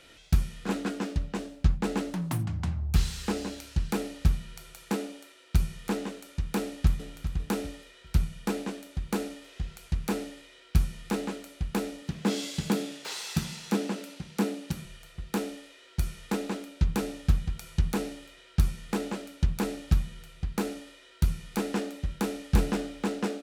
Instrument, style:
drum kit, rock